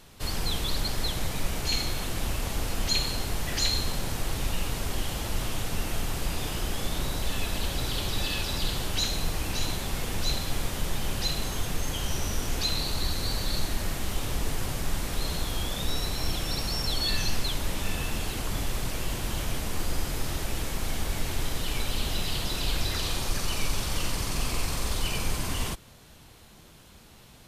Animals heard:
American Robin, Black-capped Chickadee, Black-throated Green Warbler, Blue Jay, Common Yellowthroat, Eastern Wood pewee, Ovenbird, Red Squirrel, Red-eyed Vireo